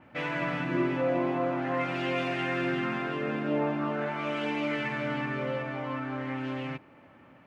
Ambient Chords 1
I recorded the same chords on a few different settings once. This is the first.
synth, texture, chords, ambient, pad, synthesizer, space